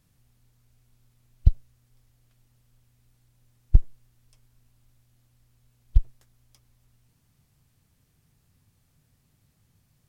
swiping a ruler up and down really fast